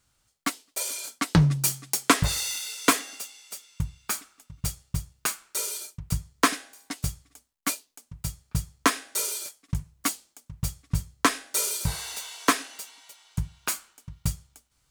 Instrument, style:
drum kit, funk